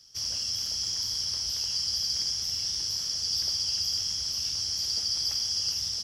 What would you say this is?
140930 night jungle nature ambience.Chiangmai Thailand. Cicades. Dew drops (ORTF.SD664+CS3e) 2
cicadas, rain, field-recording, nature, ambiance, thailand